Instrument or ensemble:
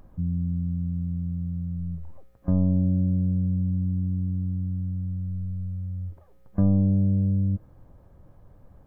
electric guitar